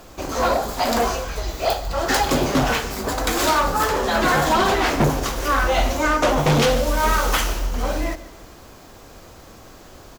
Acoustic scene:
crowded indoor